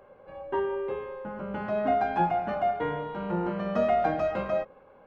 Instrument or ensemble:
solo piano